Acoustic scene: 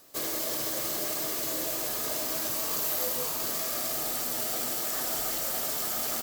kitchen